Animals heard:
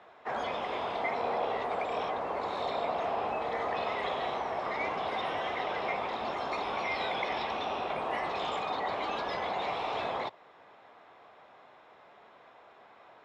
unidentified bird